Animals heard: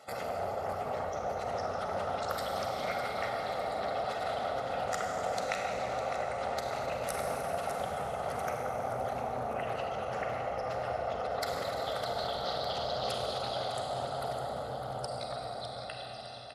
Ovenbird